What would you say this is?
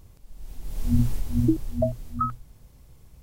1st track :
Generate a pink noise
Delete frequencies up to 2kHz with the equalizer
Shape a crescendo - decreshendo envelope
2nd track :
Generate few very low frequences
Make it alternate four times betwin high and low strength with envelope tool
Apply a compressor
Put a decrescendo envelope
3rd track :
Generate a 300Hz sinus
Put an envelope with an agrssive attack and a rapid end (0.1s length)
Make it correspond with the end of the second low echo (track 2)
Generate the same sound, lower, with a 600Hz and 1200Hz sinus, corresponding respectively to the third and the fourth low echo.